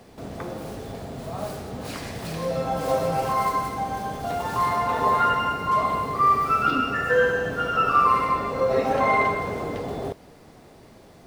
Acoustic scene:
subway station